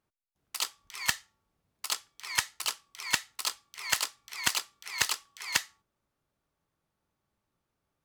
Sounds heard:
camera, mechanisms